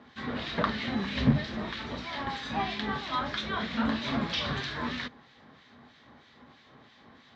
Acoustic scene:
crowded indoor